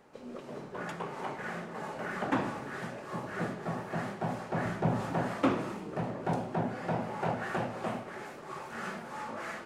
TOOLHand-int-mallet-saw ASD lib-zoom-zabojeva-Anna
woodworking workshop sounds of hammering mallet and hand saw on wood
handtools, wood-saw